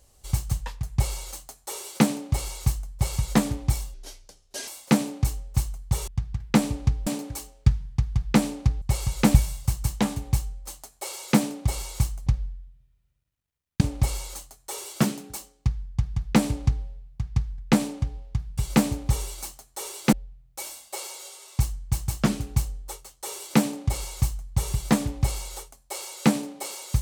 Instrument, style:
drum kit, hiphop